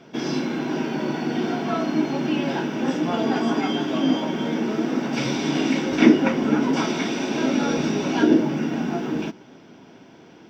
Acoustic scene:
subway